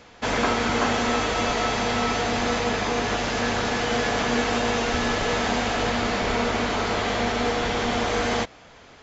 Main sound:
fan